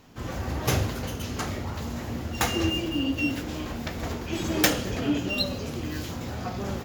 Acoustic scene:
subway station